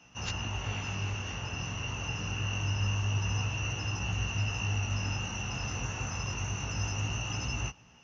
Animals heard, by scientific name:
Microcentrum rhombifolium